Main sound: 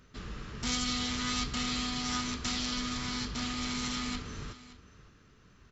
slide rail